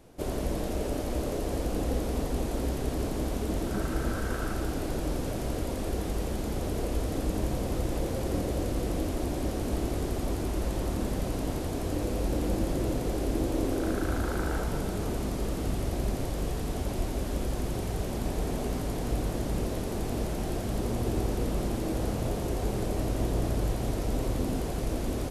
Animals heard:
Downy Woodpecker